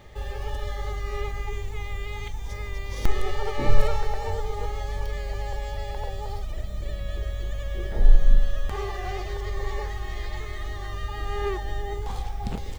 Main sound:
mosquito